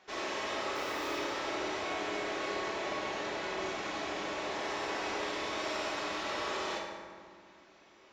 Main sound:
fan